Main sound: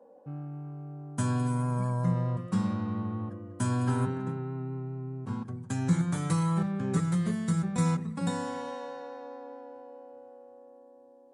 guitar